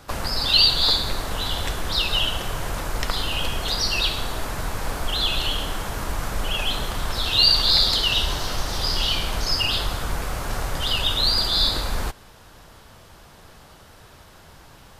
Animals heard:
Eastern Phoebe, Ovenbird, Red-eyed Vireo